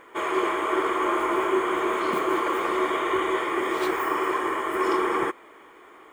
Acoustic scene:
car